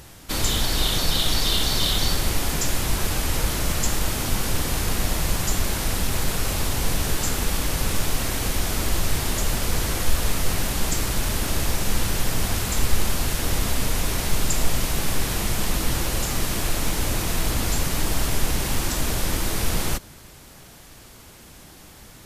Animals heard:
Eastern Chipmunk, Ovenbird